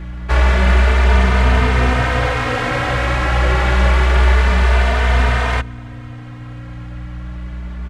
This is a table fan recorded at 3 speeds. 2 AT 2020s equally spaced for decent stereo width.